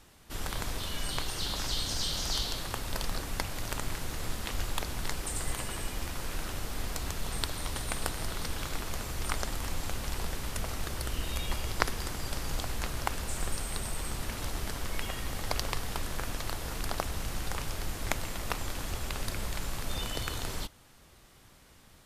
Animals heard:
Ovenbird, Unknown, Wood Thrush